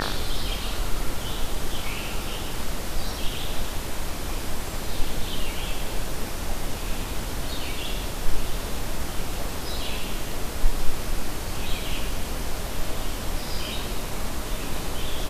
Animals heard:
Red-eyed Vireo, Scarlet Tanager